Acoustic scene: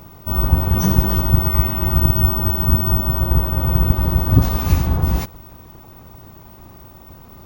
elevator